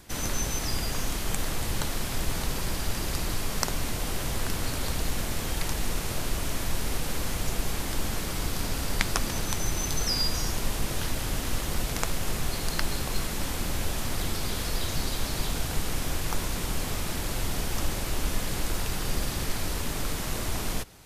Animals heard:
Black-throated Green Warbler, Dark-eyed Junco, Ovenbird, Red Crossbill